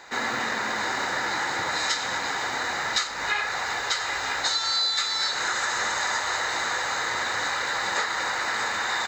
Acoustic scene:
bus